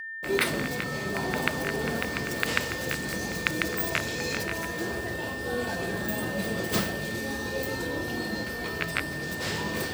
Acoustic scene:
crowded indoor